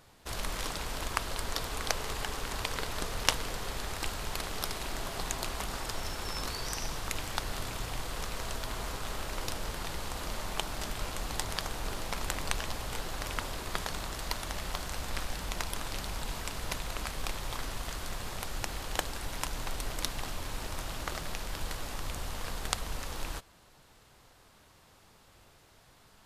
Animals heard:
Black-throated Green Warbler